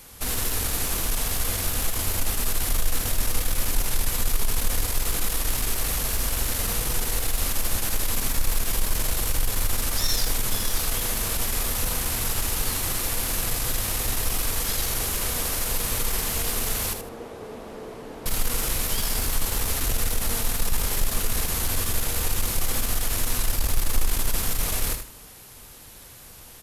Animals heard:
Hawaii Amakihi